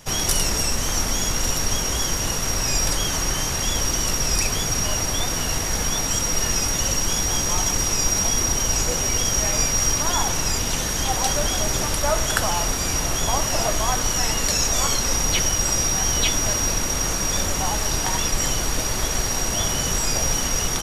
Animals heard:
Collared Sunbird, Kikuyu White-eye